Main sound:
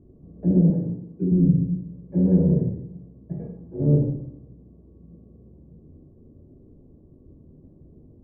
throat clearing